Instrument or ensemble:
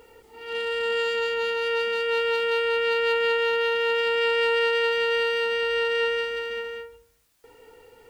viola